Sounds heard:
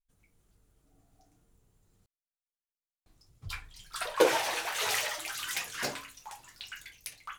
bathtub (filling or washing), domestic sounds and home sounds